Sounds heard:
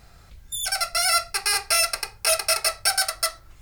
squeak